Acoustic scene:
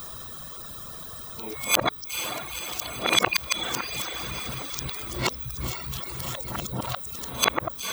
kitchen